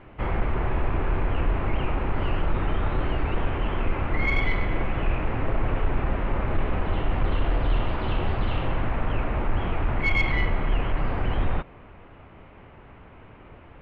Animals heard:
Blue Jay, Eastern Wood pewee, Ovenbird, Scarlet Tanager